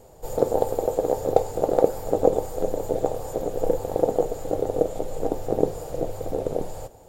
Italian coffee maker moka complete preparation
Complete preparation of a coffe with an italian Bialetti coffee-maker